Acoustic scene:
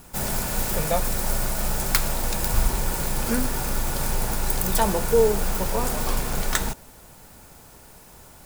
restaurant